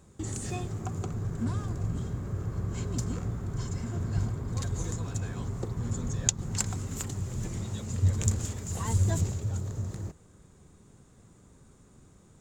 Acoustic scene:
car